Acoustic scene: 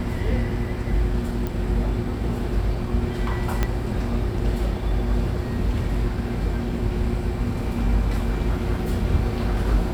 residential area